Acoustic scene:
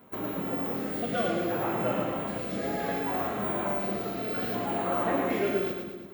cafe